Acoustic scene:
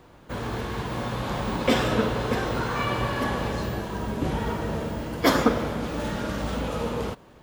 cafe